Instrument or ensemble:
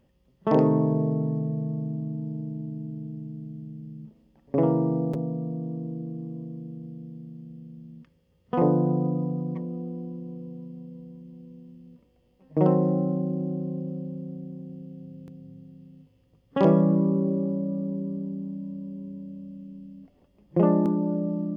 electric guitar